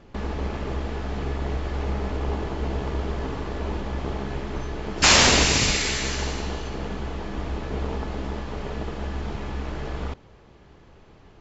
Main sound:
fan